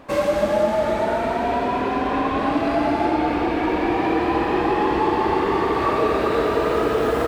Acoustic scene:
subway station